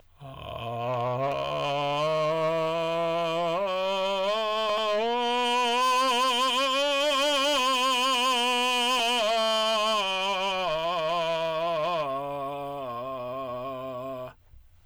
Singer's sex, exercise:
male, scales